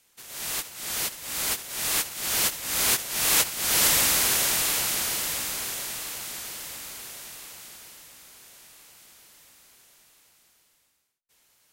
Noise Riser
effect, fx, riser, rising, sound-effect, sweep, sweeper, sweeping